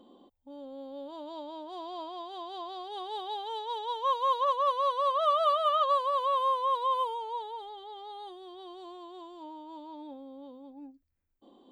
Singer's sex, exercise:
female, scales